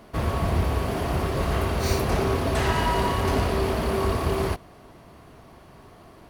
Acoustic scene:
subway station